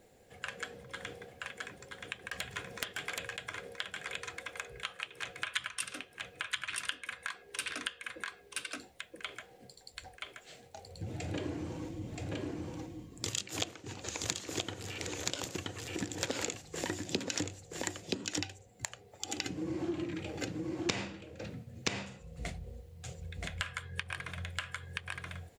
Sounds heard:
keyboard typing, wardrobe drawer open close